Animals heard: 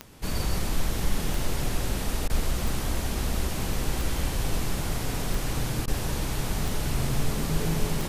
Black-throated Green Warbler